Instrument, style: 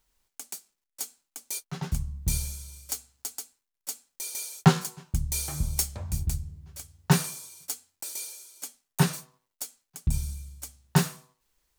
drum kit, jazz